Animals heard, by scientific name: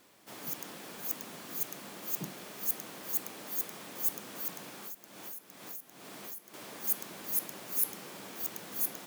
Hexacentrus unicolor